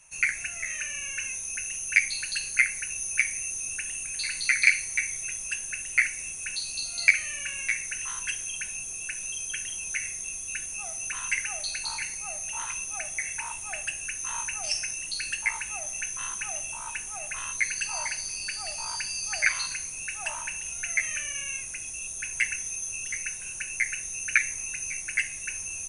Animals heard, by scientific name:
Dendropsophus minutus, Dendropsophus nanus, Elachistocleis matogrosso, Leptodactylus podicipinus, Physalaemus albonotatus, Physalaemus cuvieri, Pithecopus azureus, Scinax fuscovarius